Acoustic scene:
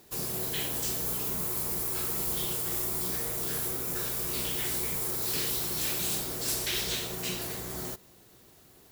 restroom